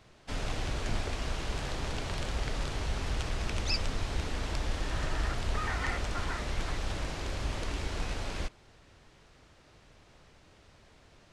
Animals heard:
Erckel's Francolin, Hawaii Amakihi